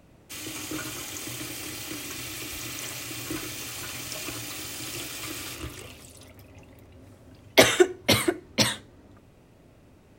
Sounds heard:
running water